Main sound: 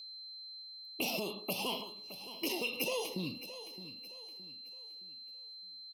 cough